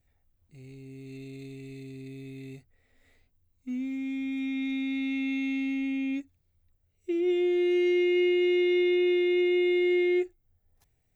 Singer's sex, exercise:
male, long tones